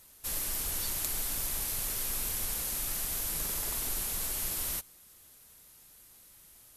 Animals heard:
Hawaii Amakihi